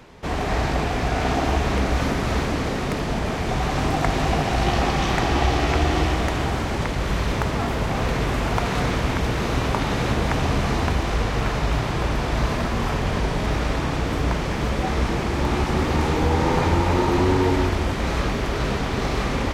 traffic heavy around city square +truck echo middle Havana, Cuba 2008
city, Cuba, heavy, square, traffic